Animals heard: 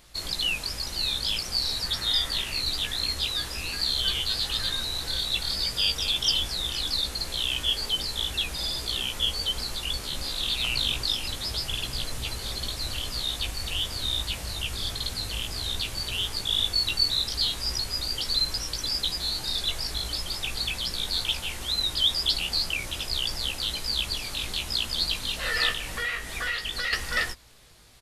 Erckel's Francolin, Eurasian Skylark